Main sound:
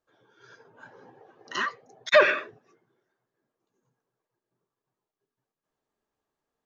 sneeze